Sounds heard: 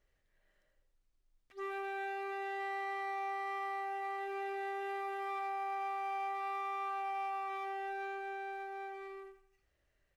wind instrument and woodwind instrument, musical instrument, music